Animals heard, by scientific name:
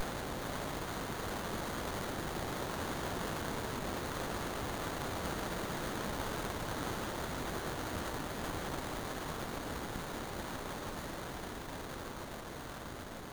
Parnassiana coracis